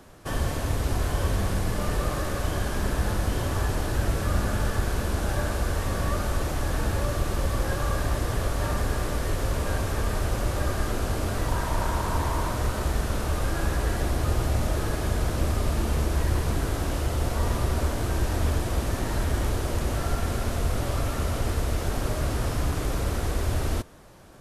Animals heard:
Canada Goose, unidentified bird